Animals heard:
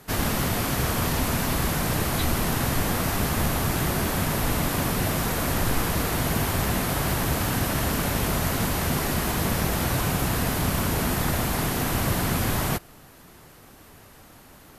Gray-crowned Rosy-Finch